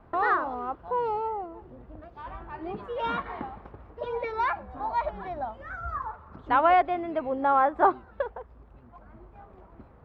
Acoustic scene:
park